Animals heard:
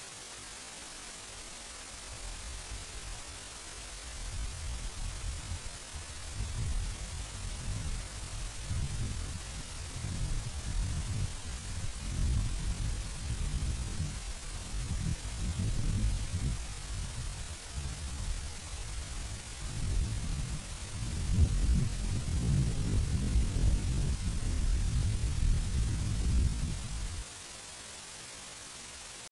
Golden-crowned Kinglet, Red-breasted Nuthatch